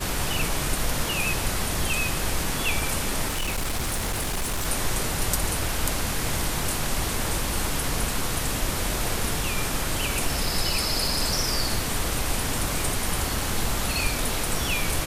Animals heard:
American Robin, Orange-crowned Warbler